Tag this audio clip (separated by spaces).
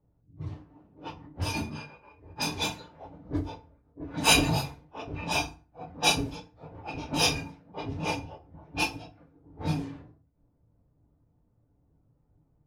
box-of-glass glass-tinging